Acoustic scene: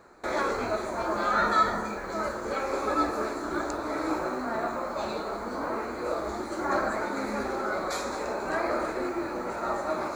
cafe